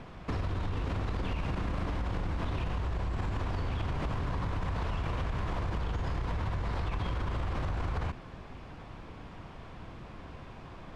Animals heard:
Red-eyed Vireo